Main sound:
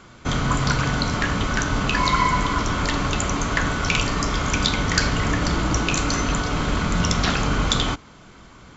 pump